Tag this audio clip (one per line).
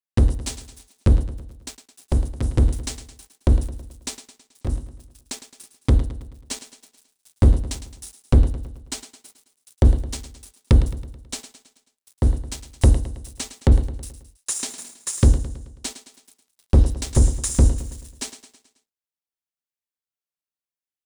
funk
drum
free
shark
producer
samples
space
manikin
robot
time
jazz
london